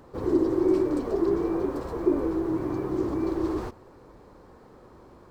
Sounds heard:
bird, wild animals, animal